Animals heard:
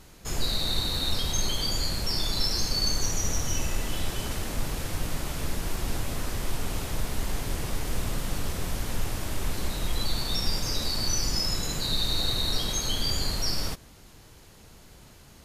Hermit Thrush, Winter Wren